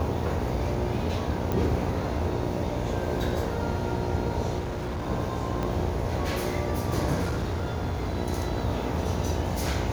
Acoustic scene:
restaurant